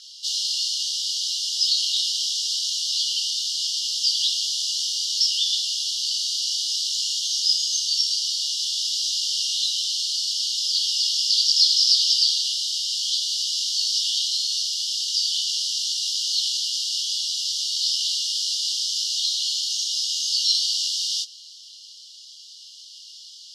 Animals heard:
Brown Creeper, Ovenbird, Red-eyed Vireo